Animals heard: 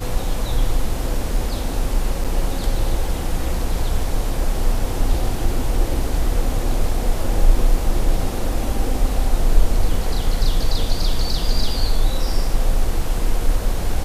American Goldfinch, Black-throated Green Warbler, Ovenbird